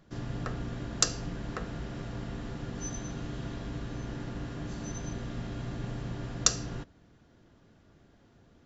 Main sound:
valve